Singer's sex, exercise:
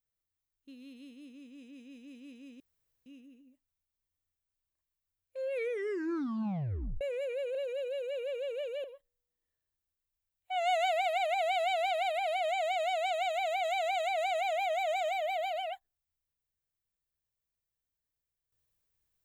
female, long tones